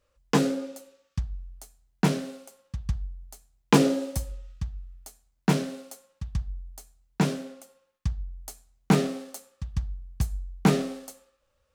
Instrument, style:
drum kit, hiphop